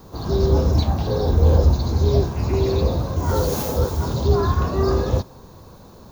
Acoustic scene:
park